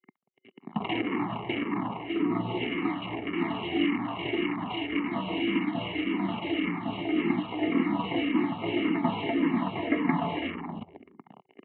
Water jug twirling
Tottering a large Arrowhead water jug on the hardwood floor of the studio. Recorded using a Roland Edirol at the recording studio in CCRMA at Stanford University.
twirl, water-jug, large-container, totter, aip09